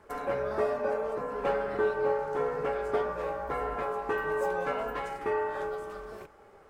LS 32773 PH EthnicMusic
Traditional music performed by Igorot people.
I recorded this audio file in March 2015, in Tam-awan Village (Baguio, Philippines), while people from Igorot tribe were playing traditional music.
Recorder : Olympus LS-3.
Philippines, music, tribe, native, Field-recording, percussion, Tam-awan, Ifugao, traditional, Igorot, drum, gong, gongs, ethnic, tribal, drums, instruments, Baguio